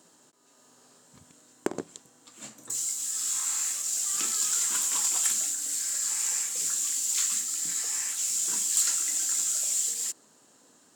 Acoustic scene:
restroom